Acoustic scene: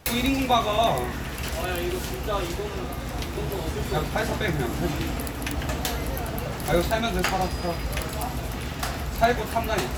crowded indoor